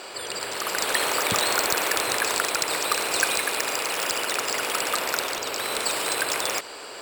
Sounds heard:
water, bird, wild animals, animal